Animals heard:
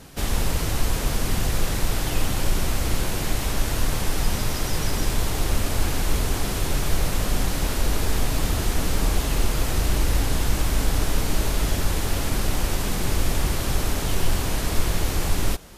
Yellow-rumped Warbler